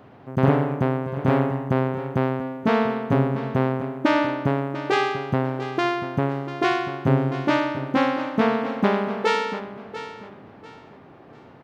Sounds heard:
keyboard (musical), musical instrument, music